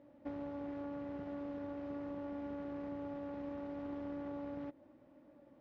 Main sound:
fan